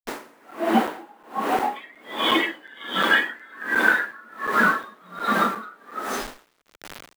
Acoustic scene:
residential area